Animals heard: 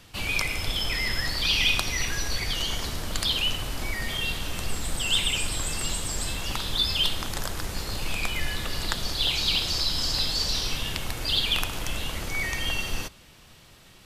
Black-and-white Warbler, Black-throated Green Warbler, Dark-eyed Junco, Ovenbird, Red-breasted Nuthatch, Red-eyed Vireo, Rose-breasted Grosbeak, Wood Thrush